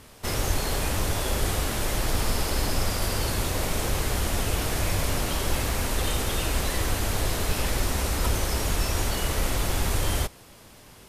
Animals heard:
Hermit Warbler, Orange-crowned Warbler